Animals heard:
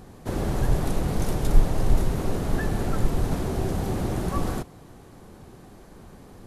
Canada Goose